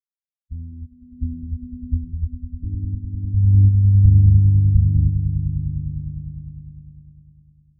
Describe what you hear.
85bpm - 1 bass chord progression A
Simple bass line in the key of C minor under chord progression A at 85bpm. This should accommodate any other riffs in the key of C minor under chord progression A in this pack.
85-bpm, 85bpm, bass-line, chord-progression-A, simple-bass-line, simple-riff